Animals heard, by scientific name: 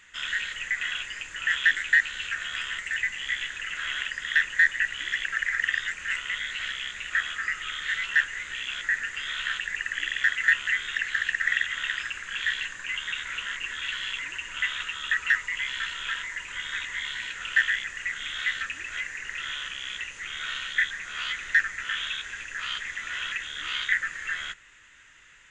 Boana bischoffi, Leptodactylus latrans, Scinax perereca, Sphaenorhynchus surdus